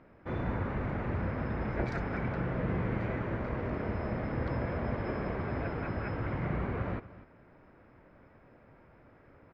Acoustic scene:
street